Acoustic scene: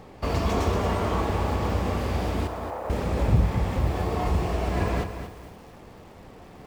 subway station